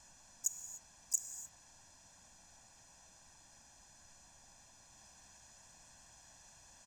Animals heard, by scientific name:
Eupholidoptera smyrnensis